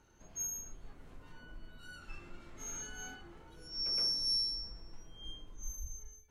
Boat Chain Creaking
Creaking of the chains of the Boats at porto antico in Genova as they were moving slightly to the very slow tide. A conversation between boats.